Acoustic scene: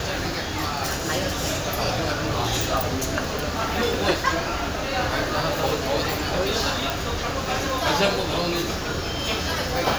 crowded indoor